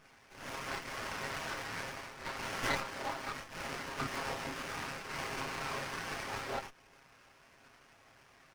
Self-made AKR (Auroral Kilometric Radiation) sound
This sound was made in SunVox 2.0e. Using FFT and self-made chorus effect.
ambience, atmosphere, Auroral, electronic, Kilometric, noise, old-time-radio, Radiation, radio, shortwave, voice